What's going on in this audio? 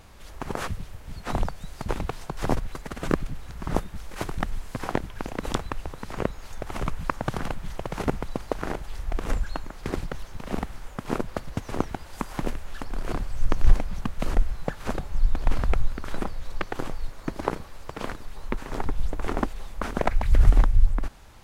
long walk on the snow
Recordered on zoom h1n man is walking on the snow road in freezing day
freezing, man, snow, walking